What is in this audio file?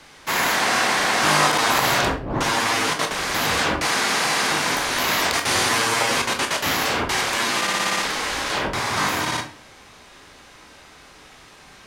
tb field rain
One in of a set of ambient noises created with the Tweakbench Field VST plugin and the Illformed Glitch VST plugin. Loopable and suitable for background treatments.
Ambient, Field, Glitch, Illformed, Noise, Tweakbench, VST